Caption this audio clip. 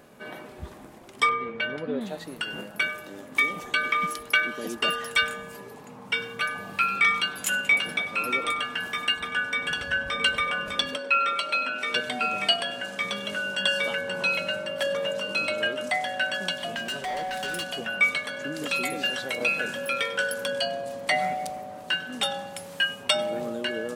Xylophone played in the distance by two musicians. This was recorded in El Konvent, Berga, Catalunya with a Zoom H4n Pro. (17-03-2017)